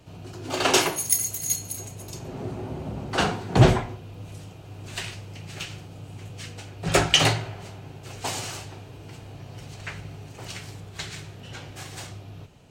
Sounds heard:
door open close, footsteps, keychain, wardrobe drawer open close